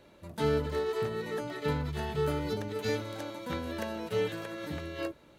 Campfire song
Zoom H2N Field Recording of acoustic performance around campfire in Clearwater, Manitoba.